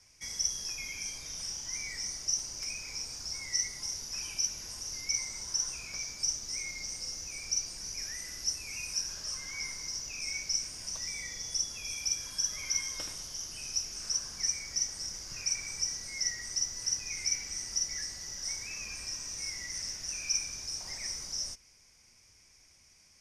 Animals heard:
Amazonian Grosbeak, Black-faced Antthrush, Hauxwell's Thrush, Mealy Parrot, Solitary Black Cacique, unidentified bird